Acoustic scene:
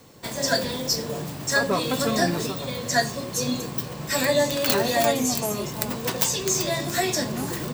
crowded indoor